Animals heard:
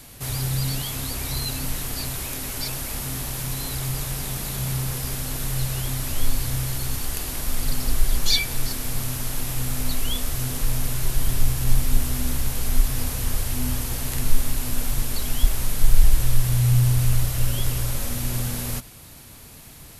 Hawaii Amakihi